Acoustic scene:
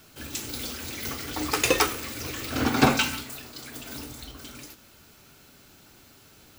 kitchen